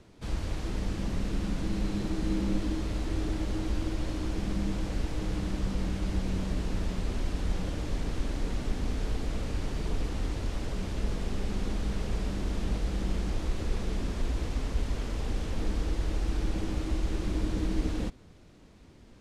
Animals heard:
Winter Wren